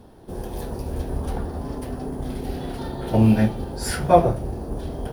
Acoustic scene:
elevator